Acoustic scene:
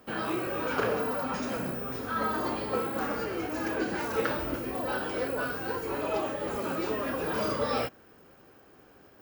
crowded indoor